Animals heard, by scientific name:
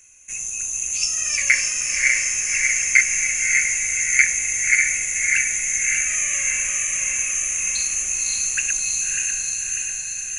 Dendropsophus minutus, Dendropsophus nanus, Leptodactylus podicipinus, Physalaemus albonotatus, Pithecopus azureus